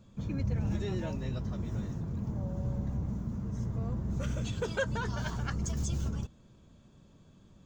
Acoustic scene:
car